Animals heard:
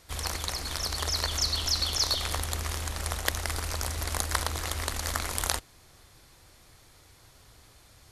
Ovenbird